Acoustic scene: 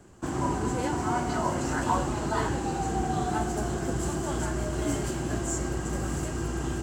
subway